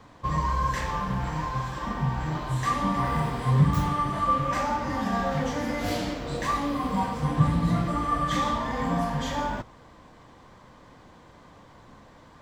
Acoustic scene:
cafe